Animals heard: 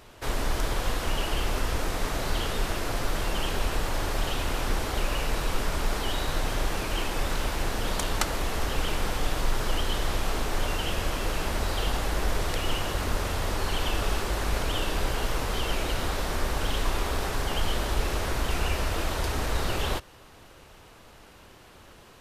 Red-eyed Vireo